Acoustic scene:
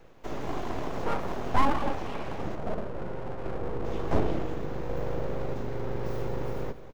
elevator